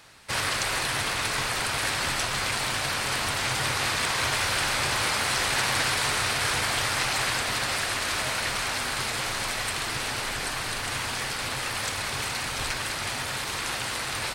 Recorded with a Samson Q1U
Heavy rain sounds during spring.
FX, Storm, Weather